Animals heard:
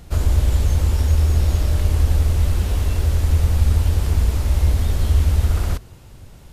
Black-and-white Warbler, Downy Woodpecker, Red-eyed Vireo